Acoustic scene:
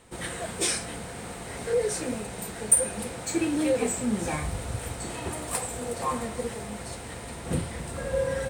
subway